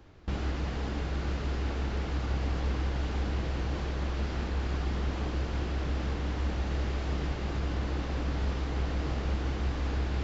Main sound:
fan